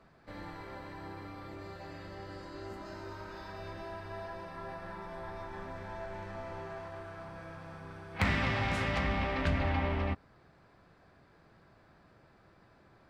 Ambient Space Sounding Track
Ambient, background, cinematic, cinimatic, dramatic, film, free, track